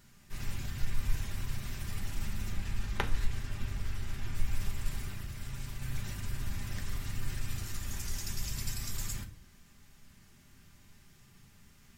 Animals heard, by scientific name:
Chorthippus biguttulus